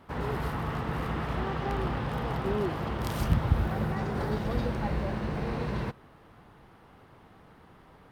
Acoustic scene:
residential area